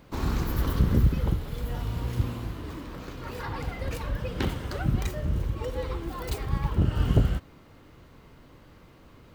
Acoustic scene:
residential area